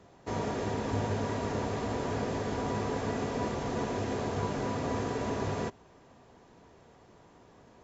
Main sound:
fan